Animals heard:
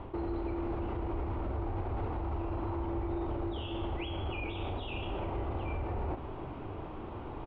Baltimore Oriole, Scarlet Tanager